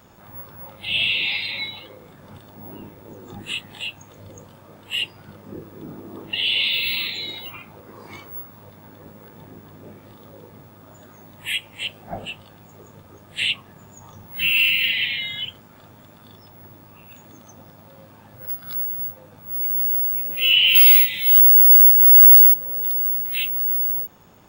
Squirrel Call
A grey squirrel at the edge of a wood seemed quite upset and repeated called for about 5 minutes. I recorded the end of its calling.
It is also my first attempt at recording sound with my camera (Canon EOS 550D). There turned out to be a fan noise with a slight clicking. I ran noise reduction in audacity to remove it and to help reduce the sound of traffic.
animal, life, call, sciurus, carolinensis, field-recording, wild, edit, distress